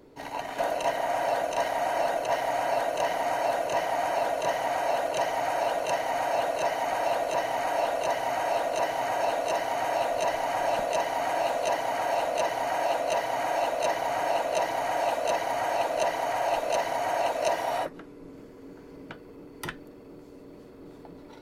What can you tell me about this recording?
This is the end of a 78rpm record on a 1920's or 1930's era gramophone. The music has just ended and the needle moves into the lead out groove, where it stays for a bit before being picked up and the machine turned off.
record, rpm, 78, gramophone, phonograph, start